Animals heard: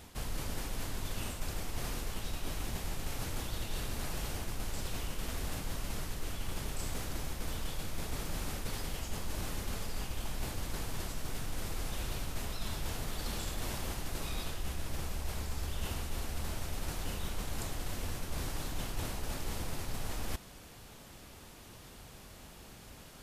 Red-eyed Vireo, Yellow-bellied Sapsucker